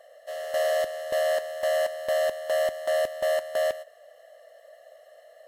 Starting Protocol Effect 01
Starting protocol of a unknown machine.
Thank you for the effort.
computer, effect, game, machine, original, procotol, sample, sound, unknown